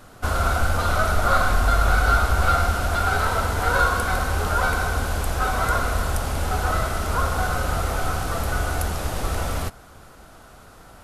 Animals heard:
Canada Goose